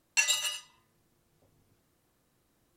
the sound of cutlery on dishes.